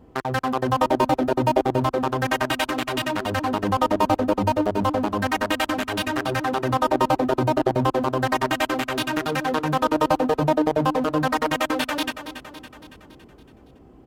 delayed trance riff